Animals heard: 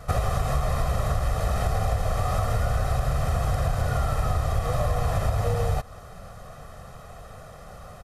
Mourning Dove